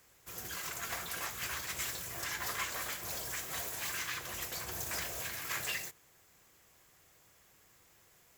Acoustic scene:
kitchen